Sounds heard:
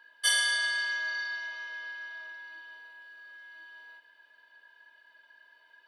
crash cymbal, cymbal, percussion, musical instrument, music